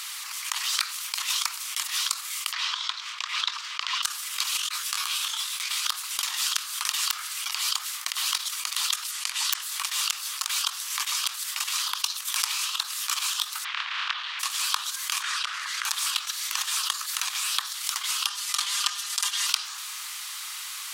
Flipping Through a Deck of Cards
flipping through a deck of playing cards one by one
cards, playing-cards